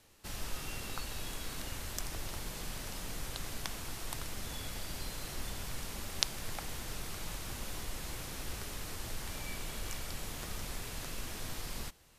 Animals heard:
Hermit Thrush